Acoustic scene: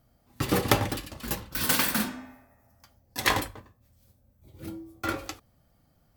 kitchen